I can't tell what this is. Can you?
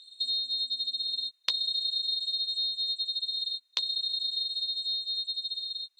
Electonic-whistle-1-Tanya v
whistle, sfx